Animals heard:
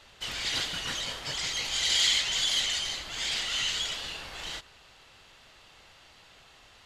Crimson-fronted Parakeet